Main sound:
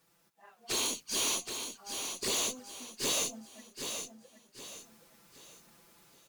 sniff